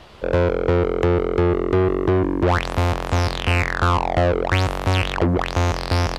Monotron->OD808->Filter Queen->Ensemble